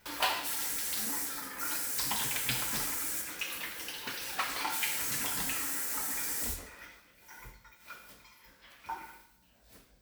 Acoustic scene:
restroom